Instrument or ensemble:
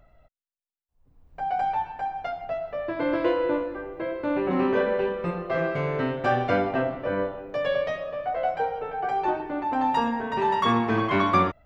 solo piano